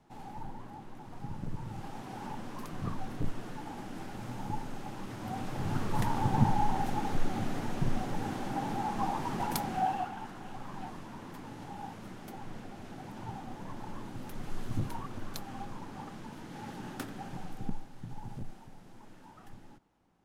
Strong wind whistling trough a closed restaurant awning, near the beach. Sea waves at the background. Recorded with a minidisc, stereo mic and portable preamp.